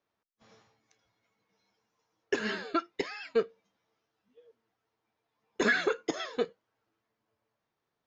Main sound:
cough